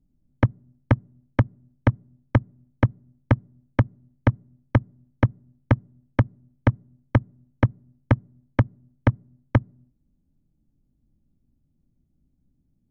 Samsara ESD SnareDrum
house, techno